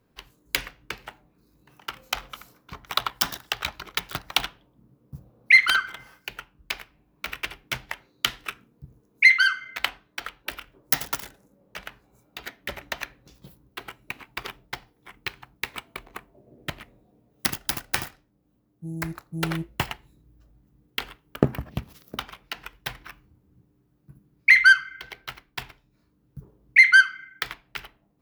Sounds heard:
keyboard typing, phone ringing